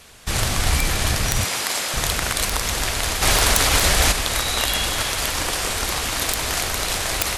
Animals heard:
Wood Thrush